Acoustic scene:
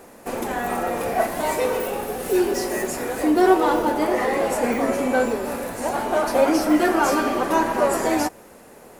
subway station